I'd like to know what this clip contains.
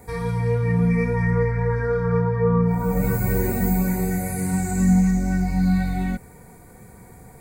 suspense melody based in the mode of myxolydian#11.